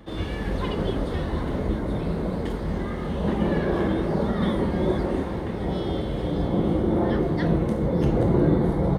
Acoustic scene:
residential area